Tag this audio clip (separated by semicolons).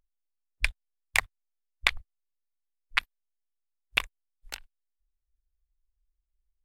stones; CZ; Pansk; Czech; Panska